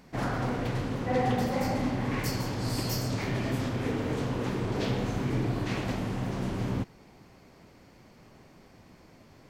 subway tunnel +trains passby bassy NYC, USA
bassy, NYC, passby, subway, trains, tunnel, USA